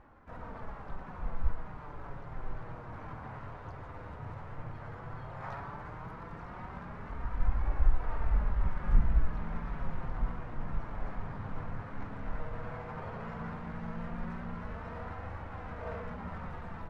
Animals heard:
Song Sparrow